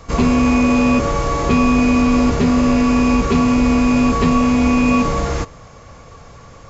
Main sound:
slide rail